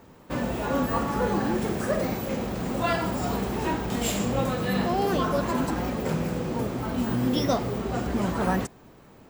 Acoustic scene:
cafe